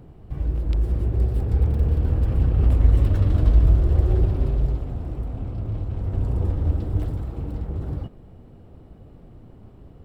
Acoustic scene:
bus